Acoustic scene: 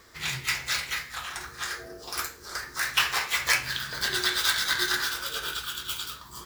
restroom